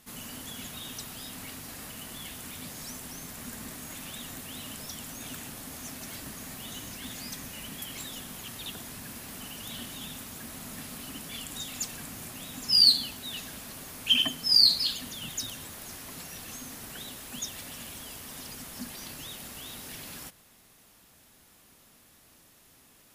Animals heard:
Mocking Cliff-Chat, Red-backed Scrub-Robin